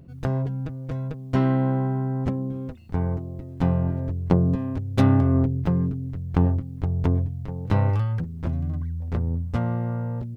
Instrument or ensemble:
acoustic guitar